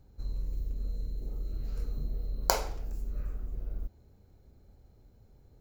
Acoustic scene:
elevator